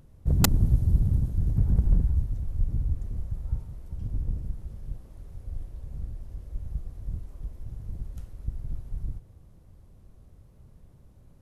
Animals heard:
Canada Goose